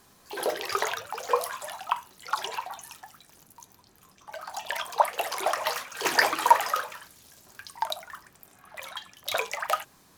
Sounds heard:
drip, trickle and dribble, bathtub (filling or washing), breathing, splash and splatter, respiratory sounds, liquid, pour, domestic sounds and home sounds